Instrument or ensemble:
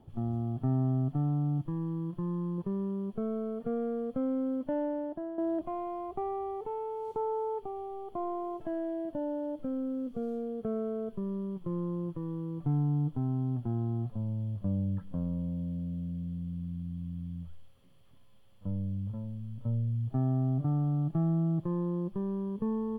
electric guitar